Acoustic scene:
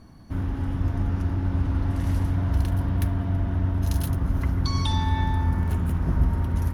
car